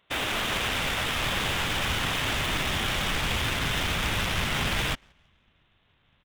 Raw Data 8
Various computer programs, images and dll/exe files opened as Raw Data in Audacity.